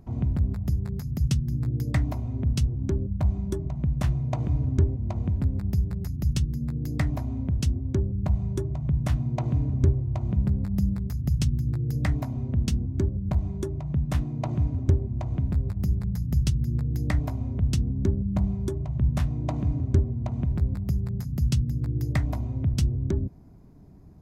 04 pollie soft
this is one from when i first got into digital music.
i "penciled" in midi graphs, and manipulated other samples from a buddies sound bank, thus creating... Pollie Soft.
i love the mumbling bass rhythms in the background under the subtle jazz hits, maybe?
loop, midi, original, piano, sample, soft